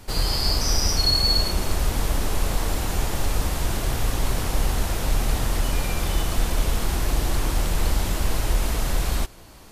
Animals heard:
Black-throated Green Warbler, Hermit Thrush